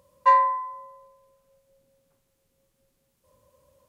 A skillet hit with a spoon